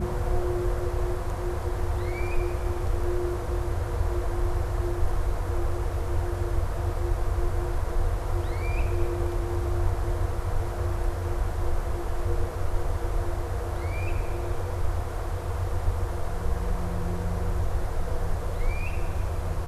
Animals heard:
Great Crested Flycatcher